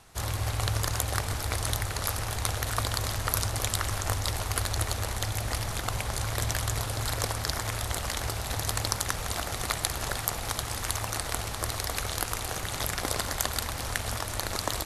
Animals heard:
Canada Goose